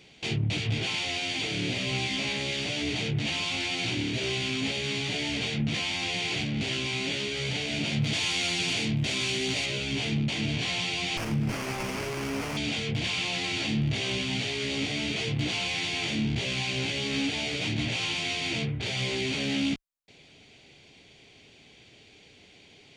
REV LOOPS METAL GUITAR 5
rythum guitar loops heave groove loops
groove, guitar, heavy, metal, rock, thrash